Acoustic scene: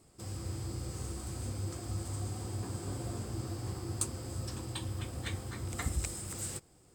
elevator